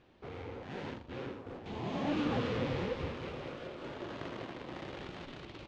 Sound of squeezed gym plastic ball